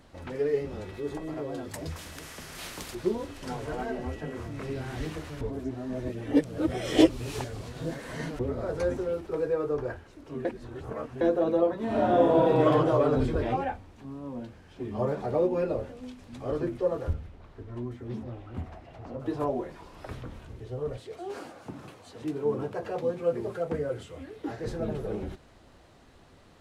The sound of a cable car journey. This was a cable car in a tourist destination in Tenerife, so there is some background chatter in various languages.
hill, field-recording, background, cable-car